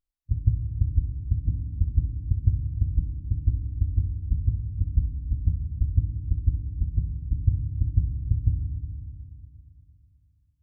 heartbeat-120bpm
A synthesised heartbeat created using MATLAB.
body, heart, heart-beat, heartbeat, human, synthesised